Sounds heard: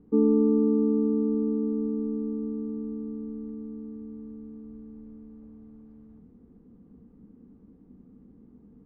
mallet percussion, percussion, musical instrument, music